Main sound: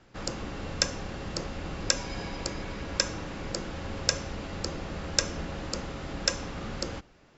valve